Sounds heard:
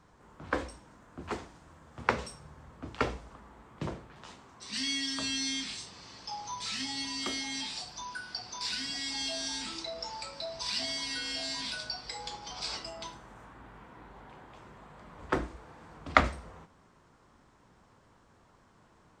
footsteps, phone ringing